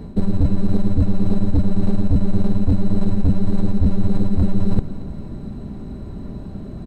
A pulsating hum, filtered? loud but soft at the same time
tense atmosphere, repeating, monotone
Mother 32 filtered with modulation
This sound is part of the Intercosmic Textures pack
Sounds and profile created and managed by Anon
Atonal, Pulsating, Noise, Drone, Synthetic, Hum, Rhythmic